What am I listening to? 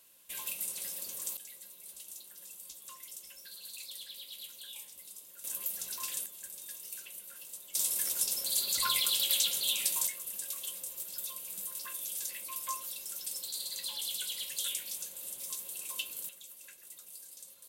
Water Fountain 01
ambiance, ambience, ambient, atmosphere, field-recording, fountain, nature, stream, water